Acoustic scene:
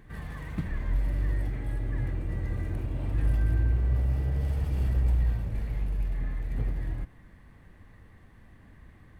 bus